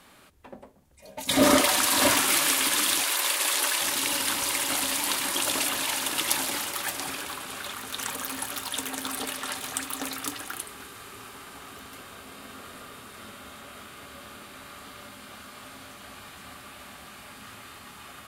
FX Bathroom Toilet WaterFlushing
Toilet, Water flushing.
flushing, water, toilet, bathroom